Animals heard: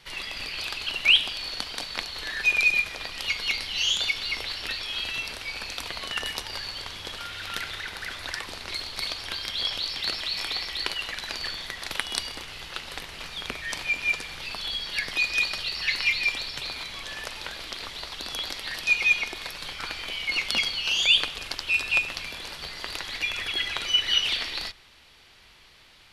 Apapane, Hawaii Amakihi, Hawaii Elepaio, Iiwi